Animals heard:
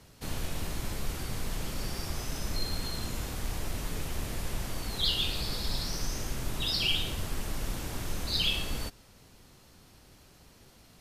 Black-throated Blue Warbler, Black-throated Green Warbler, Red-eyed Vireo